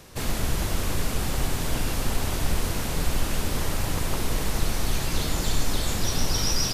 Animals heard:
Blackburnian Warbler, Ovenbird